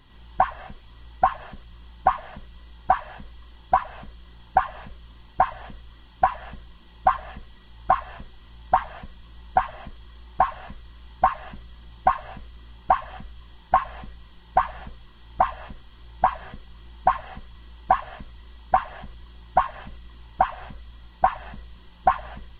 CTI Cryocooler Supply Hose
Contact microphone recording of the supply side hose on a CTI cryocooler
Mono, Industrial